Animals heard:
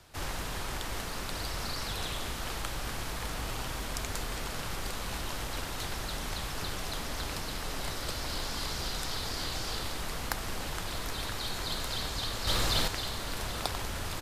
Mourning Warbler, Ovenbird